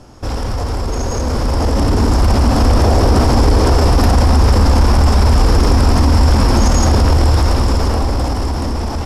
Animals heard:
Black-capped Chickadee, Gray Catbird